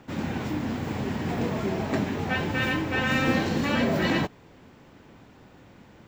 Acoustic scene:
subway station